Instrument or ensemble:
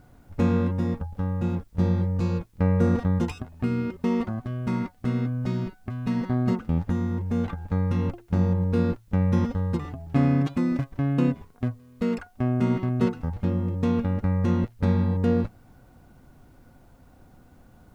acoustic guitar